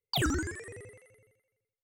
Game Bleeps 3
Something synthesised in NI Massive which could be used as an effect in an old-school game or something similar.